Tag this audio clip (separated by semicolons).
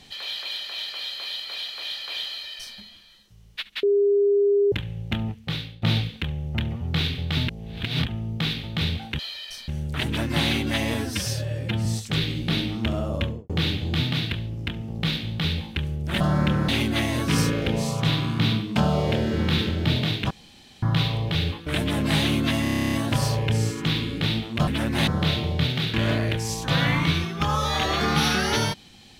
strange; clown; music